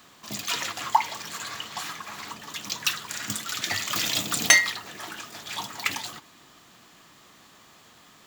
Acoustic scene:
kitchen